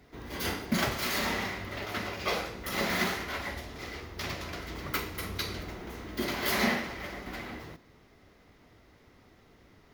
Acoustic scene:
cafe